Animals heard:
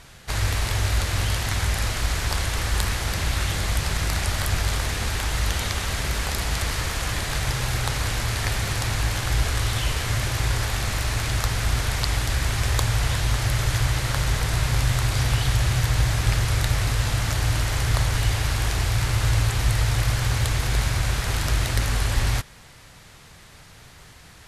Red-eyed Vireo